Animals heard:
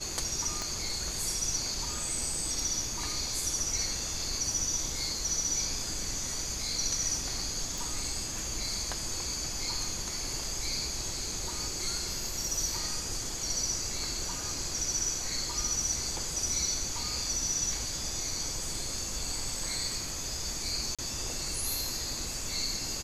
unidentified bird